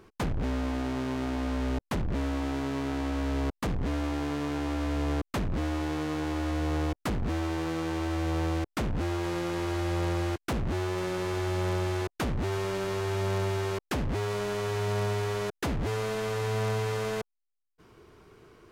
These are a series of Distorted kicks. Starting from C3 going up to A4 I hope you find these useful :D IF you make something out of these submit a link so I could hear it :D
Distort, Distorted, Distortion, Drum, Hardcore, Hardkick, Hardstyle, Jumpy, Kick, Tuned